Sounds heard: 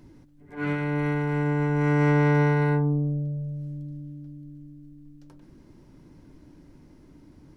bowed string instrument, musical instrument, music